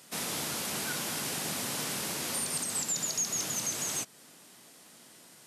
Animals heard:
Rufous-tailed Hummingbird